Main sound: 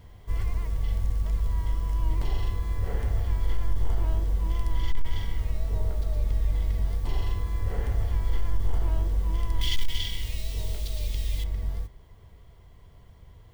mosquito